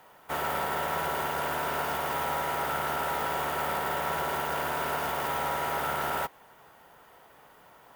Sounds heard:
motor vehicle (road), engine, vehicle